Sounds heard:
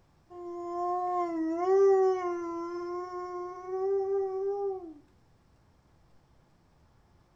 dog, domestic animals and pets, animal